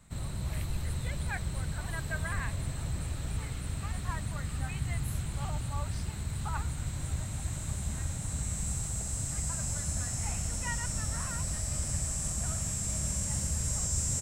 FR.WindyCityTrip.17
soundscapes at hammerklavier's neighborhood